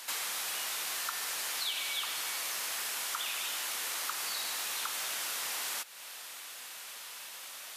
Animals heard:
Blue-headed Vireo, Red-eyed Vireo